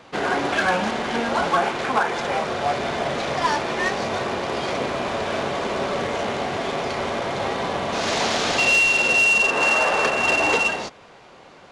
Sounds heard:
subway and metro and underground, rail transport, vehicle